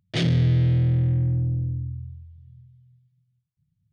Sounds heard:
guitar, plucked string instrument, musical instrument, music